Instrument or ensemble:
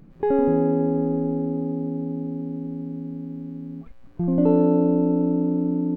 electric guitar